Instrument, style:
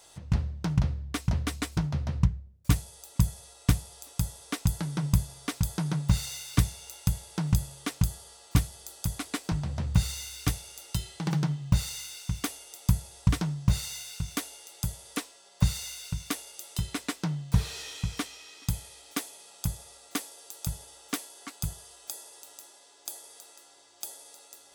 drum kit, jazz